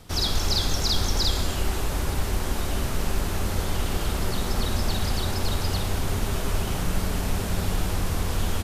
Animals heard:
Ovenbird